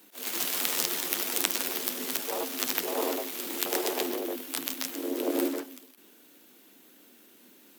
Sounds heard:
crackle